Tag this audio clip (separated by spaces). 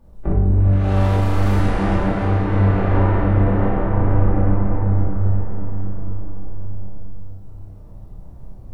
cinematic dark dramatic film movie scary sci-fi sfx sound-design synth